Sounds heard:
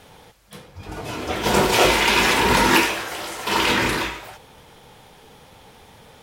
toilet flushing